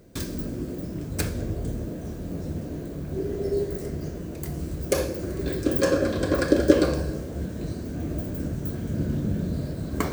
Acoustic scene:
elevator